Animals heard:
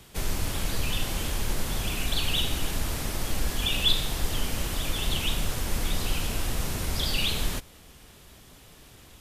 Red-eyed Vireo